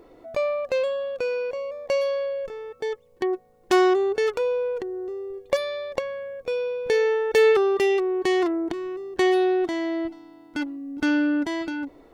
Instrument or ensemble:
acoustic guitar